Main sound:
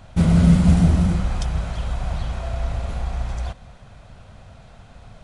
train